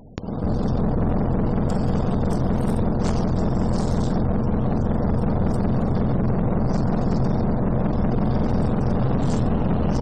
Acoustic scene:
car